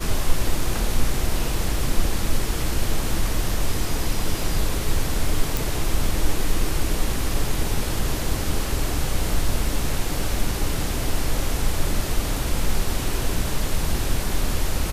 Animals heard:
Yellow-rumped Warbler